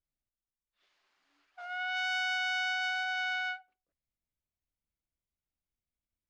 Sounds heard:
trumpet, brass instrument, musical instrument, music